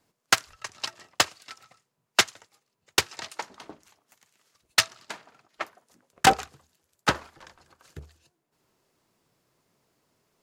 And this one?
Wood panel board debris sharp impact hard
Part of a series of sounds. I'm breaking up a rotten old piece of fencing in my back garden and thought I'd share the resulting sounds with the world!
board, Wood, impact, sharp, debris, hard, panel